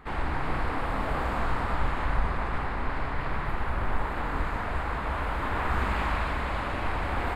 Binaural field-recording of the traffic noise from a bridge over the Ronda de Dalt in Barcelona, in a windy day.
street, noise, okm-II, car, traffic, cars, transit, ronda-de-dalt, zoom, ambience, road, soundman, h4n, city, field-recording, barcelona, binaural